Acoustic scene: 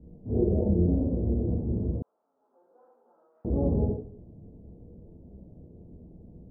crowded indoor